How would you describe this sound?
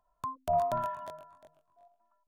Bright bell tiny sequence, maybe for a minimal techno song